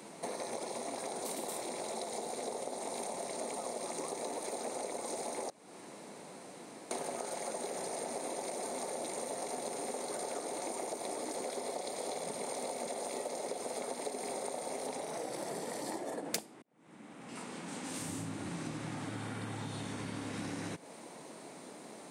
Gas Pump
A recording of a gas tank filling up and then clicking once the tank is full.
Recorded on a LG v20. Better sounding than that makes it out to be.
We uploaded this because apparently nobody records their gas and uploads it here.
station, petrol, fuel, click, gas, gasoline, pump, outdoors